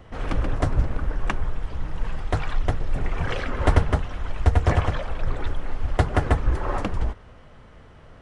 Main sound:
ship or boat